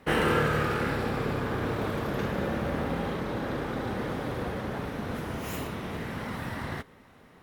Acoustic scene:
street